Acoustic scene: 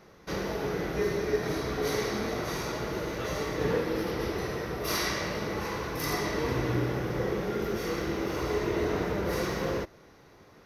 restaurant